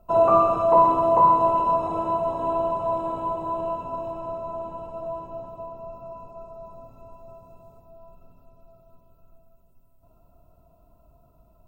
Sci-fi Evolving Soundtrack - Alien Covenent
covenent, dark, epic, theme-music, alien, electro, atmosphere, ambience, theme, cinematic, uplifting, alien-covenent, Orchestral, Symphonic, music, powerful, ridley-scott, sci-fi, science